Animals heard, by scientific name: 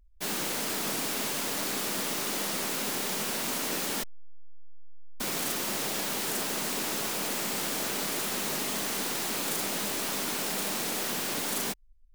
Euchorthippus declivus